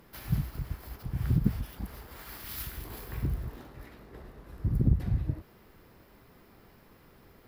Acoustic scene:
residential area